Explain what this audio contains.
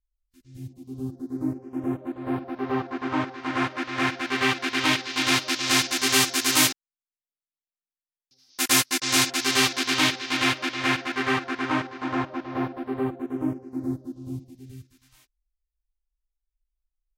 A trumpet trance loop, combine 3 OSC and Fuzz Generator.Added re verb, Hall, Overdrive, Equalizer and different filter.First Sound is fading in.The second sound is fading out, using a simple filter.created with FL-Studio 6